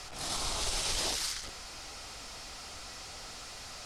S016 Brake Gravel Mono
Rally car braking on a gravel stoned surface